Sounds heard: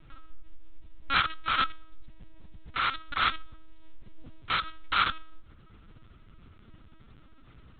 frog, wild animals, animal